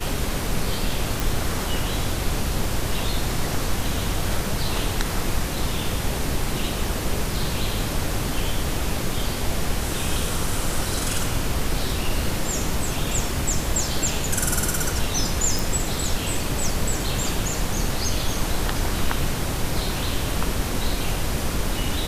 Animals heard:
Red Squirrel, Red-eyed Vireo